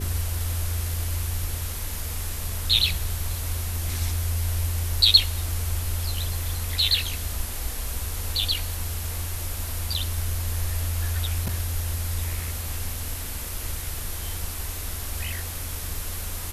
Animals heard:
Eurasian Skylark